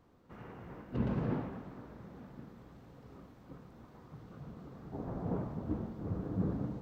A rainy day with thunders in Villaverde Madrid.